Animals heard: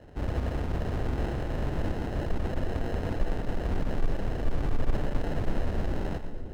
Erckel's Francolin, Hawaii Amakihi